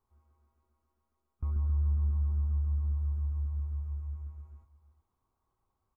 Spring Boing
A sound similar to a spring vibrating created using AniMoog for iOS.